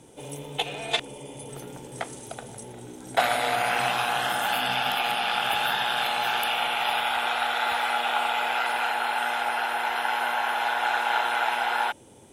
sound of ...
future, radio, sounds, space, star, SUN, wave